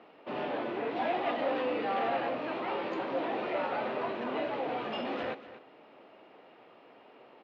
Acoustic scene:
restaurant